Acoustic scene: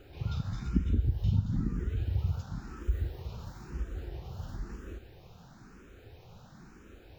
residential area